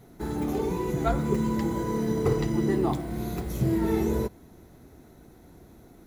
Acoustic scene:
crowded indoor